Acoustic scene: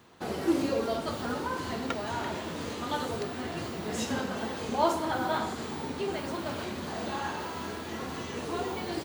cafe